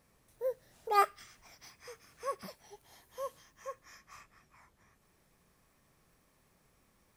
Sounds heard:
speech, human voice